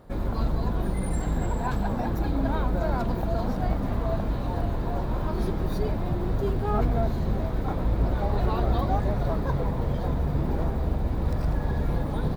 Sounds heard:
chatter, human group actions